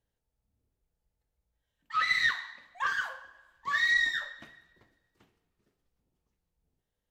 girl scream frank 7
screaming, screams, scream, girl, scary, woman, horror